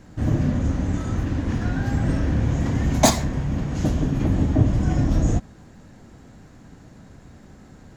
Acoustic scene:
bus